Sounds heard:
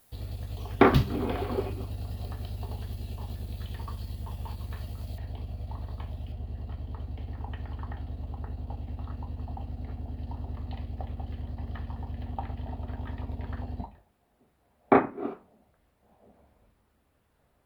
coffee machine, cutlery dishes